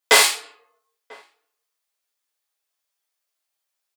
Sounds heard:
snare drum, drum, percussion, musical instrument, music